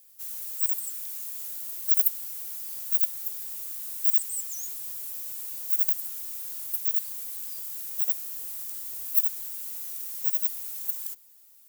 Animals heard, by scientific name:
Poecilimon chopardi